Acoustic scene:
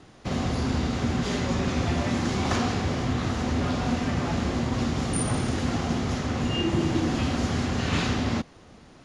subway station